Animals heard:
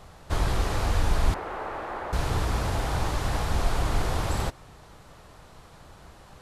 Black-capped Chickadee